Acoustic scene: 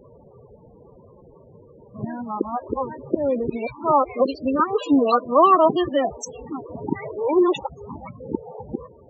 residential area